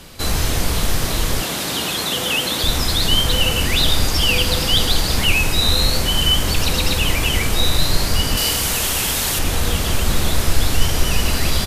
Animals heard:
Black-throated Green Warbler, Dark-eyed Junco, Ovenbird, Purple Finch